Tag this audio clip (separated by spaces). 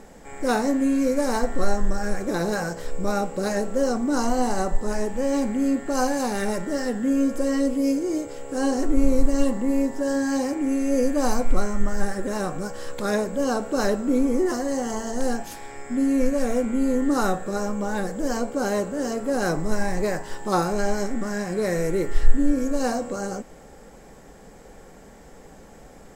iit-madras carnatic-varnam-dataset varnam music carnatic compmusic